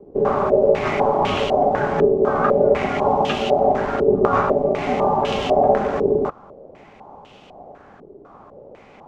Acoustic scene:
restaurant